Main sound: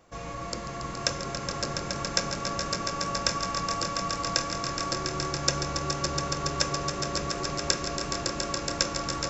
valve